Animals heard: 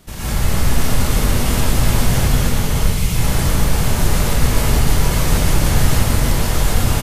Purple Finch